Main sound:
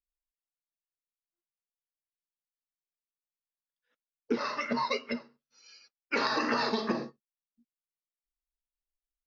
cough